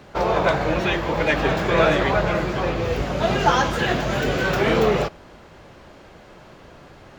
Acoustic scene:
crowded indoor